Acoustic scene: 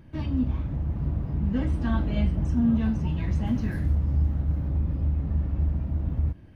bus